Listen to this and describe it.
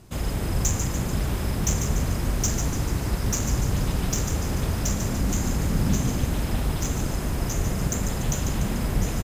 An overlook above a tree-studded valley - evening falls
As I rounded the bend in the gravel road, the woods opened out and I found myself on an overlook above a beautiful tree-studded valley with a stream winding through the grass. As the valley grew darker, most of the birds stopped singing. Distant thrushes were still audible, perhaps from another meadow where the top of the sun was still visible above the hills.
Recording date: July 15, 2013, early evening.
ambiance, birds, crickets, evening, field-recording, nature, unedited, west-virginia